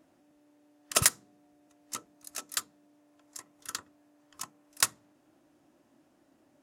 The coin-tray from an old coin-operated washing machine being pressed in. Series of instances.
slot-loaded, dryer, washing-machine, tray